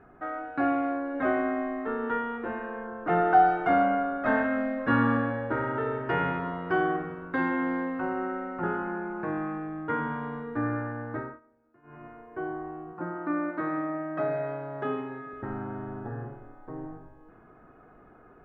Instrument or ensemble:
solo piano